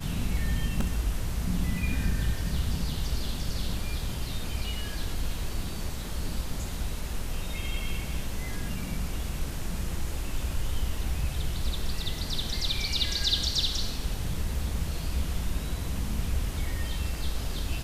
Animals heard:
Eastern Wood pewee, Ovenbird, Wood Thrush